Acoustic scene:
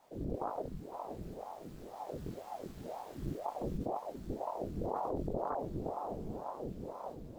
park